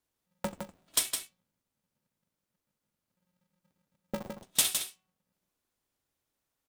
Small metal bucket being set down
Setting a small metal bucket down on a surface and letting go of the handle.